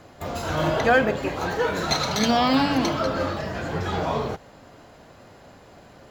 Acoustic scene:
restaurant